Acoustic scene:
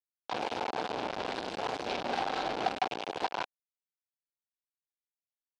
car